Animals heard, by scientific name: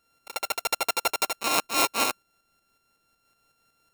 Neocallicrania selligera